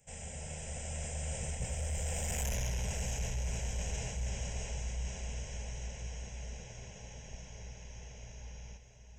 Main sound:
fan